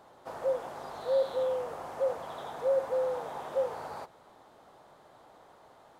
At 7:30 in the morning, a eagle-owl was heard.
bird, eagle-owl, graz, morning